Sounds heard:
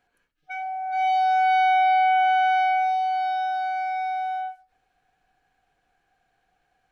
wind instrument and woodwind instrument, musical instrument, music